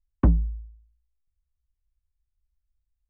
This is a sweet sounding kick hybrid single shot between an acoustic drum and an electronic synth kick. Very quick attack and nice frequencies.
acoustic, hybrid, kick, nice, synthesized